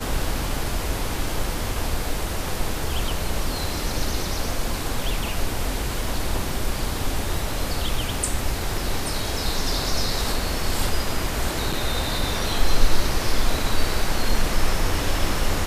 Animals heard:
Black-throated Blue Warbler, Ovenbird, Red-eyed Vireo, Winter Wren